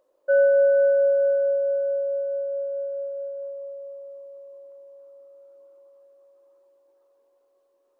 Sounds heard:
chink and clink, glass